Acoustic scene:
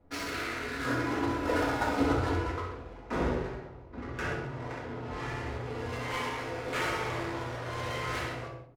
restroom